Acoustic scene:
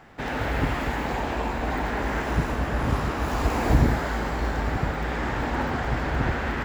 street